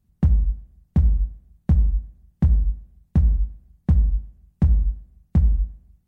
Kick - Four on the Floor
floor, kick, loop, thump